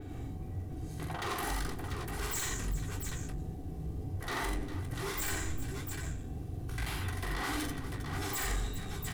Using a 3 hole punch. Recorded on ZOOM sound recorder.
mechanical, office, holepunch, paper